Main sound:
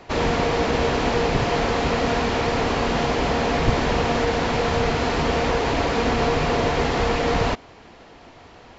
fan